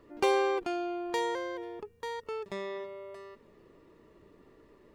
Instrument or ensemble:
acoustic guitar